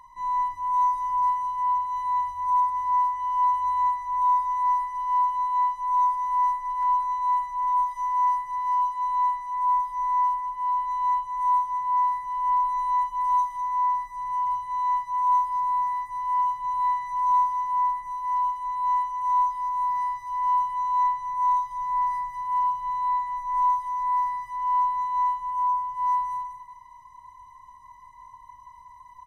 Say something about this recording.
wine glass high
A high note made on a wine glass
wine, liquid, glass, wine-glass